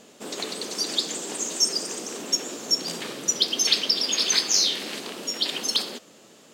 20180313.walk.through.forest
Noise of footsteps on coarse sand, forest ambiance in background including birds calling and wind on trees. Audiotechnica BP4025 into SD MixPre-3
ambiance, birds, field-recording, footsteps, forest, nature, south-spain